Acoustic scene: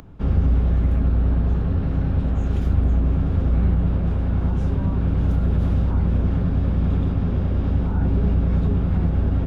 bus